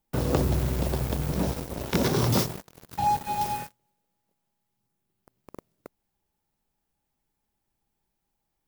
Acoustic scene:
elevator